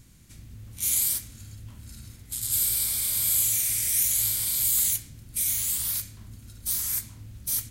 spraying paint with a graffiti spraypaintcan
recorded with zoom H2N